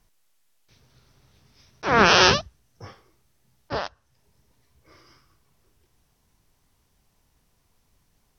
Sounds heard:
fart